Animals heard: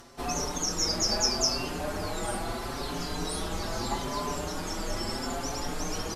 Common Tody-Flycatcher, Slate-throated Redstart